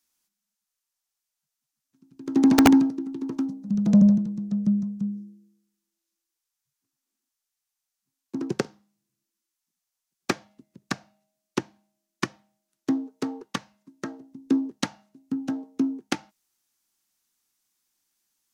Congas simple groove 2 - What's going on
Some bars of conga beats inspired by the What's going on beat (Marvin Gaye), stereo separated conga and quinto, close miked. A few rolls also.